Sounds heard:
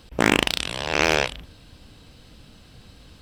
fart